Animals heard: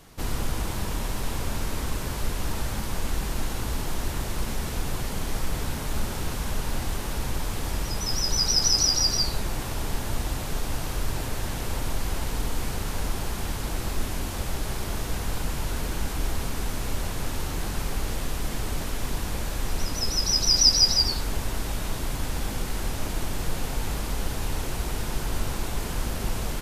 Yellow-rumped Warbler